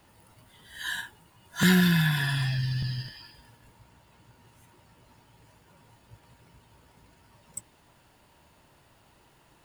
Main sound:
sigh